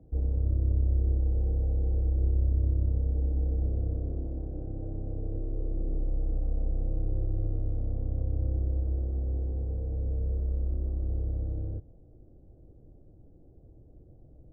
Continuous drone with a soft attack and decay. Recorded in Reape using A.I.R. Loom additive synthesizer, Blue Cat Phaser and ReaVerb IR reverb. The reverb response is that of York Minster. The complete sound was then dropped by two octaves resulting in a tone of C2 (approx 65Hz)